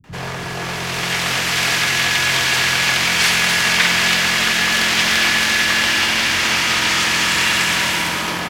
snow blower close follow and leave Montreal, Canada
blower, close, follow, leave, snow